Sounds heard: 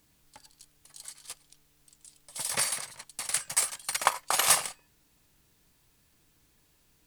cutlery and silverware, domestic sounds and home sounds